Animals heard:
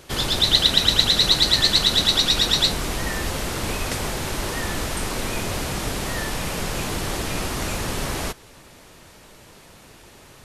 unidentified bird